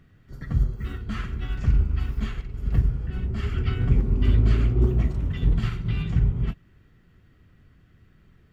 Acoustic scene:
car